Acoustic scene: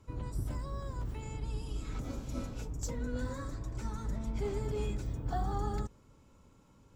car